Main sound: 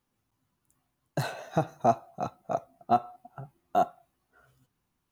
laughter